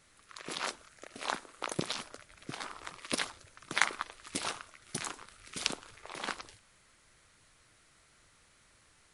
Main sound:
footsteps